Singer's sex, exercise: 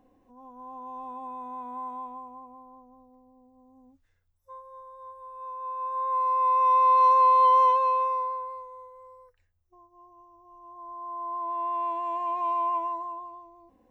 male, long tones